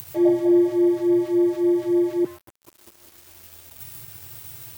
THE REAL VIRUS 09 - SUB BAZZ - C4
Big bass sound, with very short attack and big low end. High frequencies get very thin... All done on my Virus TI. Sequencing done within Cubase 5, audio editing within Wavelab 6.
bass, multisample